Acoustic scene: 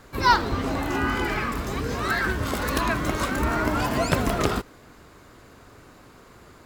park